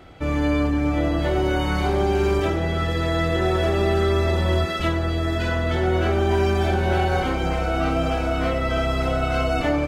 Uplifting Dramatic Soundtrack - War Around Us
score, timpani, cinematic, music, film, dramatic, emotional, epic, atmosphere, ambient, outro, classical-music, battle, orchestral, misterbates, violin, theme, orchestra, best, movie, sypmhonic, free, soundtrack, strings, war, hans-zimmer